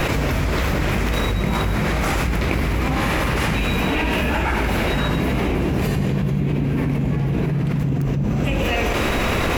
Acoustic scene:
subway station